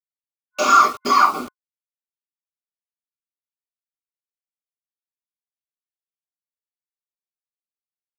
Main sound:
cough